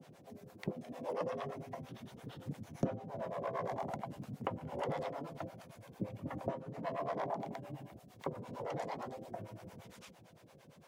Using a press cutter(don't know the proper name in English) cutting 0.4 cm square stock of metal.